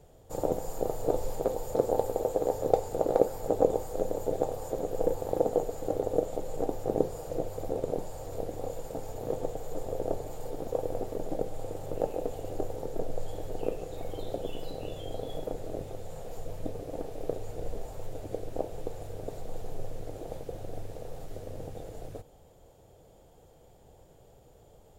Italian coffee maker moka complete preparation
Complete preparation of a coffe with an italian Bialetti coffee-maker